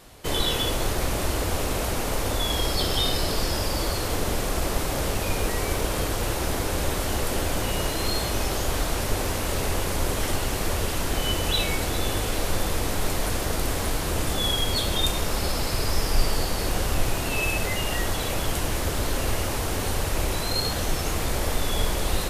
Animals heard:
Hermit Thrush, Orange-crowned Warbler